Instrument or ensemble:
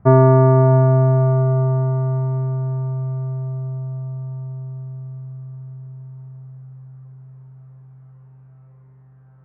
fm piano